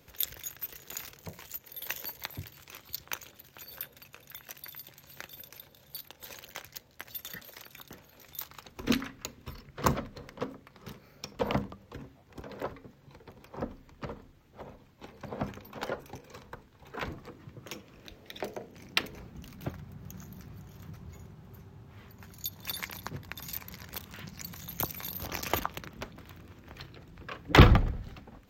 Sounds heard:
door open close, keychain